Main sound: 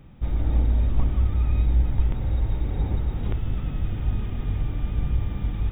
mosquito